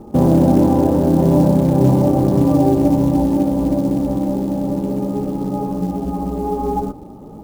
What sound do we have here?
This is a sound I created in Garage Band using a whistled tune and some synth sounds. Enjoy!